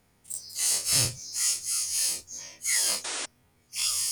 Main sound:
sniff